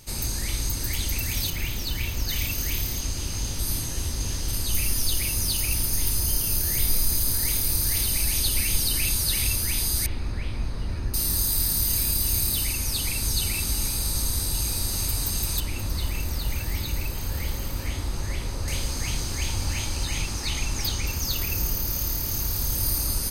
Early Morning Birds Waking up and Cicadas
This was recorded just as it was getting light before sunrise. Nature at its best. Location in south Georgia. Nature, birds, and cicadas.
cicadas, birds, dawn, nature, Before, up, waking, deep, south